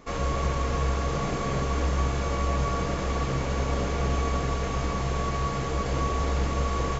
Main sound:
fan